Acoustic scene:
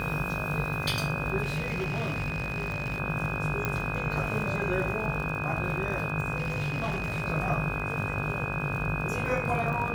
restaurant